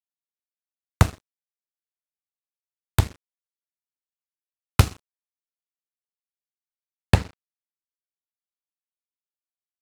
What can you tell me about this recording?
ball bouncing on tiled floor
ball, bouncing